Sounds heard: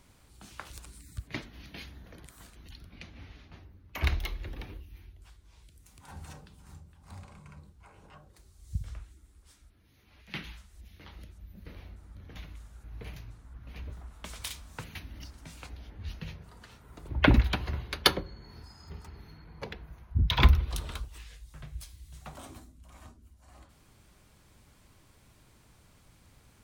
footsteps, window open close